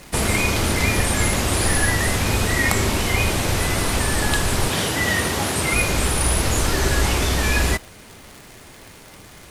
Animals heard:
Yellow-backed Oriole